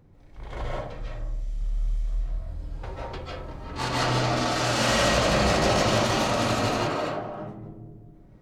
thin metal sliding door close noslam
thin metal sliding door opening soft
door, doors, field-recording, hard-effect, hollow, metal, open, opening, sliding, sqeaking